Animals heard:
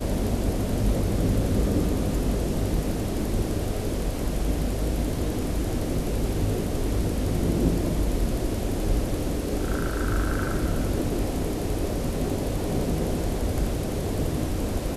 Downy Woodpecker